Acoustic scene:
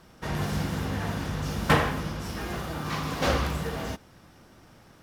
cafe